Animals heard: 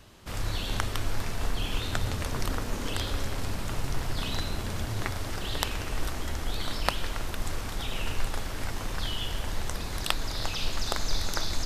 Ovenbird, Red-eyed Vireo